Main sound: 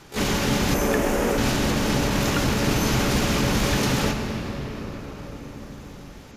pump